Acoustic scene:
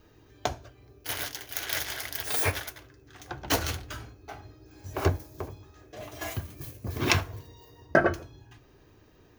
kitchen